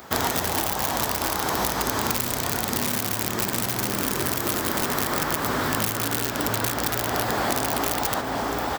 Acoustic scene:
street